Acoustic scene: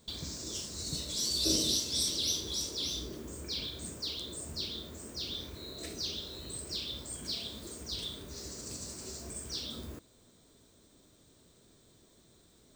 park